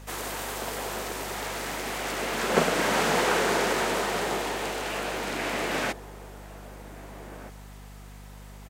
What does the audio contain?
Pattaya beach recorded near the waves and foams with Rode iXY.